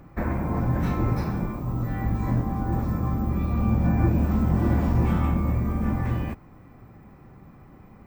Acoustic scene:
elevator